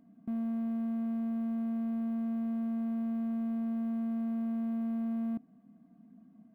Triangle wave @ 220hz from Roland Modular synth: System 100M.